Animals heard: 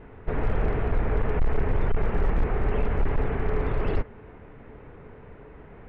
Chestnut-sided Warbler, Red-eyed Vireo